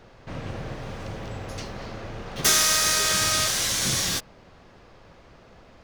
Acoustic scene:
bus